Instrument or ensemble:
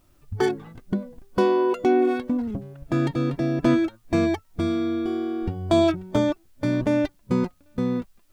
acoustic guitar